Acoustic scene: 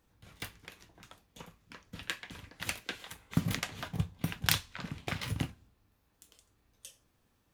kitchen